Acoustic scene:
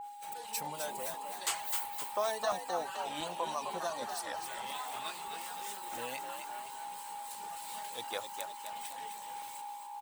restaurant